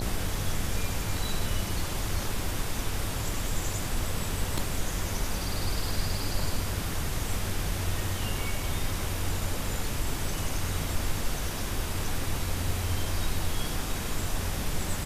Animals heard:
Black-capped Chickadee, Golden-crowned Kinglet, Hermit Thrush, Pine Warbler